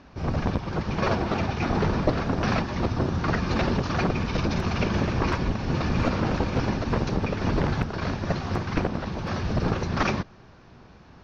The Steamer Train "La'al Ratty", Lakes District, UK
The sound of "La'al Ratty", a small gauge train between Dalegarth and Ravenglass, Lakes District, UK. Recorded on 2009.09.21 between 11:40-12:20.
lakes-district, railways, steamer, train, uk